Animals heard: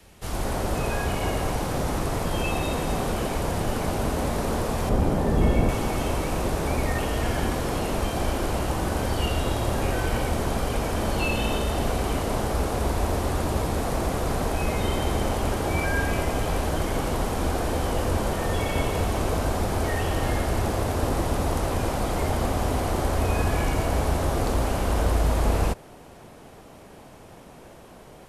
Wood Thrush